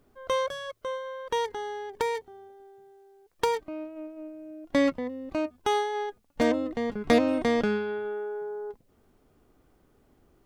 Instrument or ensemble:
acoustic guitar